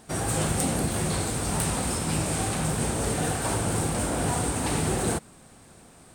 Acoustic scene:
subway station